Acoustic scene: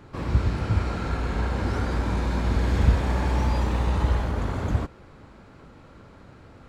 residential area